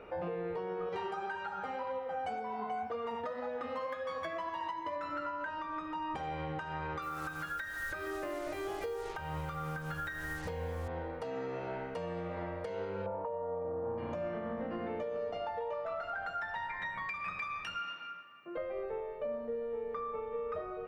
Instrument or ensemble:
solo piano